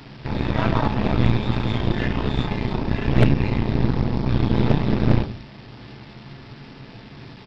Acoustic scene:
bus